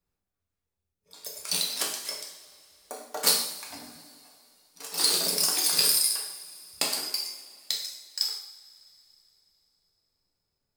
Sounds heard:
coin (dropping), domestic sounds and home sounds